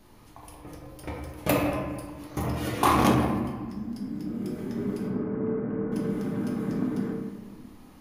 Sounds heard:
cutlery dishes, microwave